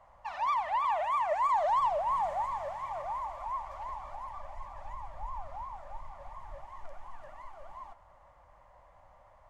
ambulance, street, traffic, city, Poland
city, Poland, traffic